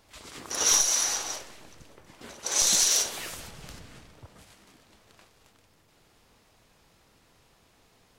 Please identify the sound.
Curtains Opening or Closing 2
I'm opening or closing curtains on a rail. Recorded with Edirol R-1 & Sennheiser ME66.
closed, opening, closes, opened, curtains, opens, closing, close, curtain, open